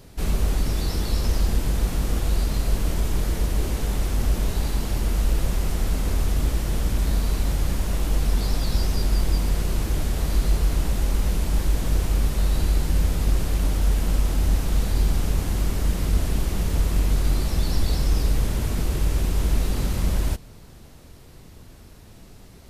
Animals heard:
Hermit Thrush, Magnolia Warbler, Yellow-rumped Warbler